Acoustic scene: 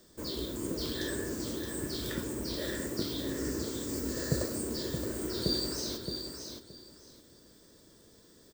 park